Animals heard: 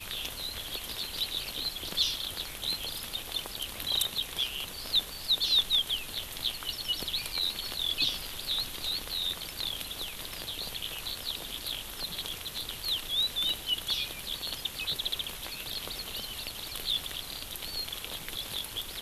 Eurasian Skylark, Hawaii Amakihi